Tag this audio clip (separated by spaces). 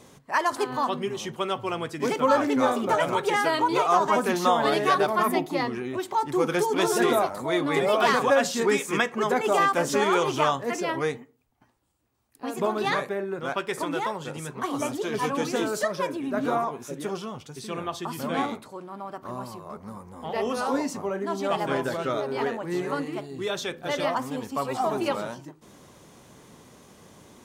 vocal-ambiences localization-assets interior stock-exchange